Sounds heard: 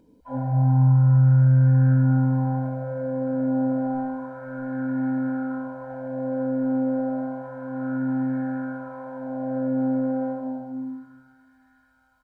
organ, keyboard (musical), musical instrument, music